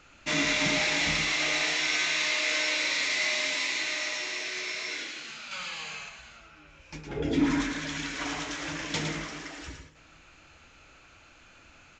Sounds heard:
toilet flushing, vacuum cleaner